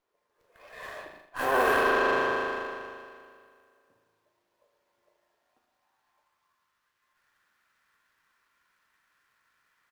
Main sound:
sigh